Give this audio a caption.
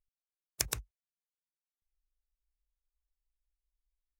finger-snap-stereo-04
10.24.16: A natural-sounding stereo composition a snap with two hands. Part of my 'snaps' pack.
bone, brittle, click, crack, crunch, finger, fingers, fingersnap, hand, hands, natural, percussion, pop, snap, snapping, snaps, tap